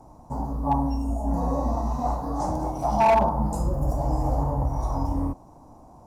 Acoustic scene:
crowded indoor